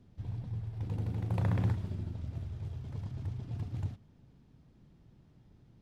Harley Davidson XLCH 1974 7
Harley Davidson XLCH 1974, 1000 cc, during riding recorded with Røde NTG3 and Zoom H4n. Recording: August 2019, Belgium, Europe.
1974, Belgium, Motorcycle, XLCH, Harley-Davidson, Motorbike